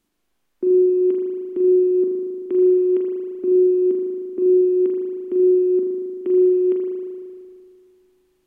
Telephone busy tone recorded on a UK phone
busy, ring, telephone, tone, uk